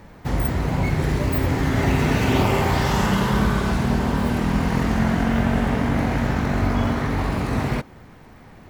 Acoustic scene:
street